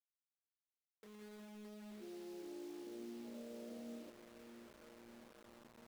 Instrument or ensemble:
wind octet